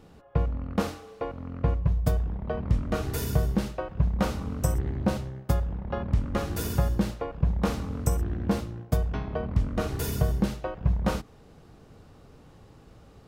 Vitage Pop Beat
Vintage Pop beat take a ride back to where The Beach Boy were with a little taste of the pop modern.
*** ONLY USE THIS SOUND IF YOU TAG ME IN AS A CREDIT IN ONE OF THESE SOCIAL MEDIA :
(or simply write credit : KilUWhy , but if you can please tag me in because i need more people to know about me tho)
_Unfortunately my money didn't grow on tree so here's way you can help me :
THANK YOU VERY MUCH <3
Bass
90s, band, Beat, drums, Free, Freebeat, jazz, loop, music, old, Pop, sax, saxophone, Vintage